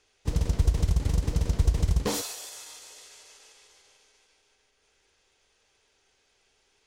It is what it is(a MMM2006-drum sample cut up and edited)...